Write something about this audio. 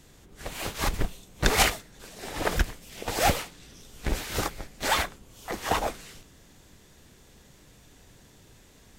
fabric rustling and sliding
me sliding a pair of lock-jaw pliers on some jeans in an attempt to try and get that zipper-like unholstering sound.
rustling, foley, fabric, movement, clothes, jeans, sliding